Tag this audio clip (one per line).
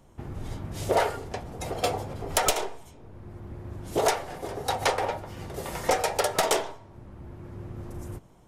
close
mailbox
open
small
tin